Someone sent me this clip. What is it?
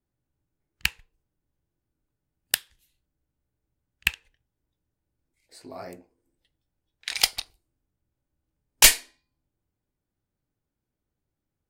Taurus G2c Uncut Foley
Full uncut foley of my 9mm Taurus G2c. Multi-Purpose. Recorded indoors using a Blue-Yeti microphone. Cleaned in Audacity.
holster, 9mm, zip, reload, weapon, game, military, gun, pick-up, unzip, Taurus, click, slide, velcro, glock, shooter, war, equipment, belt, handgun, fabric, inspect, backpack, foley, inventory, pistol, police, firearm